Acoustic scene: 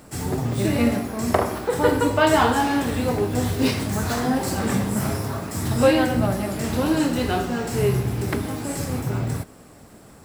cafe